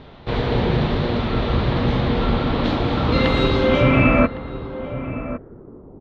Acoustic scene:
subway station